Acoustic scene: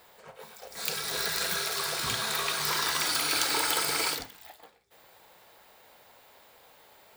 restroom